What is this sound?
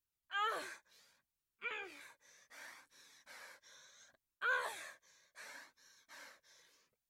WIT3 - struggle
fear, scream, woman, frightened, human, persecution, pain, suspense, voice, female, hurt, breath, trouble, crime, trapped, cry, film, scared, breathing, girl, horror, struggle, tension, danger, gasp, threat